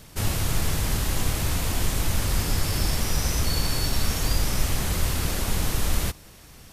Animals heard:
Black-throated Green Warbler